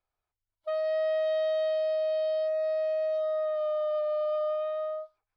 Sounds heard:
wind instrument and woodwind instrument, musical instrument, music